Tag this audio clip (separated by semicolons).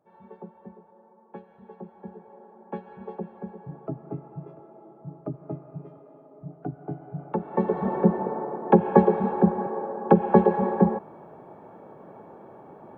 ambience; atmospheric; calm; chillout; chillwave; distance; electronica; euphoric; far; melodic; pad; polyphonic; soft; spacey; warm